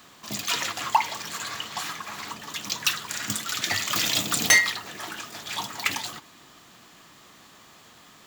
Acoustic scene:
kitchen